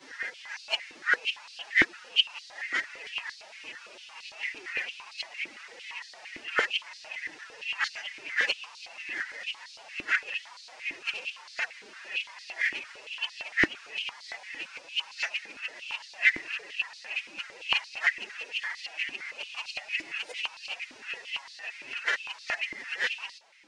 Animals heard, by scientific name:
Boana bischoffi, Leptodactylus latrans, Sphaenorhynchus surdus